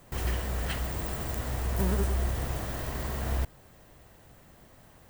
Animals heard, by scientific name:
Phaneroptera falcata